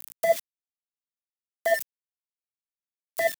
Store Scanning Items at Checkout
ambience, can, checkout, clink, clunk, cooling, crinkle, food, produce, store